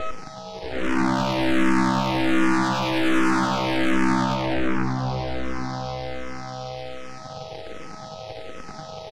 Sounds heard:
bowed string instrument, musical instrument, music